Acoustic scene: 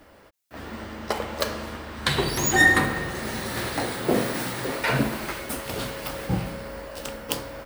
elevator